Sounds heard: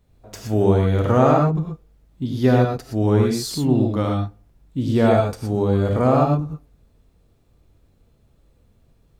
male speech and man speaking, speech, human voice